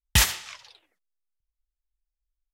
dubstep clap
dubstep, clap, drums, drum